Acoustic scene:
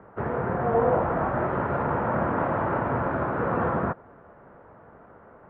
residential area